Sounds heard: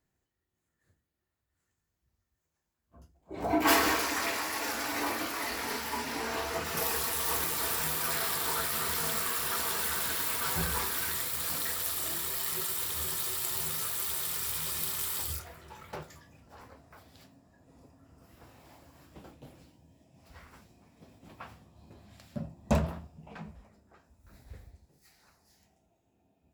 door open close, running water, toilet flushing